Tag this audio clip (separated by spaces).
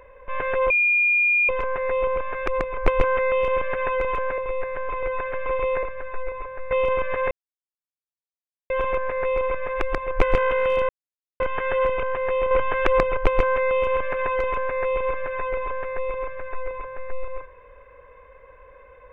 electronic fubar noise processed